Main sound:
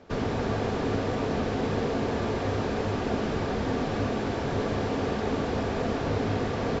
fan